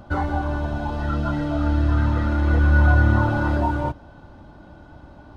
The Off-World 2049
Blade Runner Inspired Pack.
Futuristic - Space Vibes - Melancholic
[1] This loop was Made from scratch In Fl studio.
[3] Comment for more sounds like this!
Make sure to credit and send me if you end up using this in a project :)!